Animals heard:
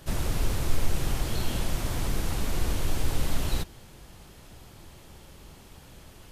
Red-eyed Vireo